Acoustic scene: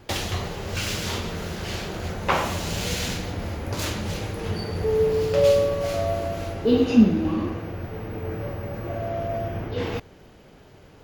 elevator